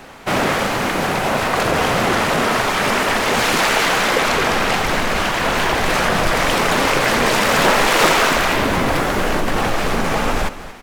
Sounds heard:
waves and surf, ocean, water